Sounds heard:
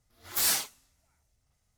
fireworks, explosion